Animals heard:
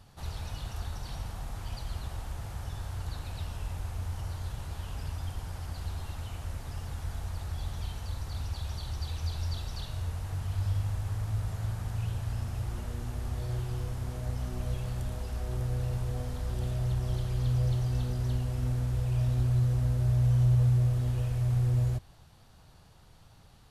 American Goldfinch, Ovenbird